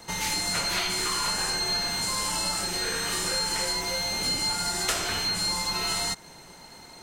hospital prenatal room beeps and constant tone and nurse activity2 Gaza 2016
medical, room, hospital, care, babies, intensive, prenatal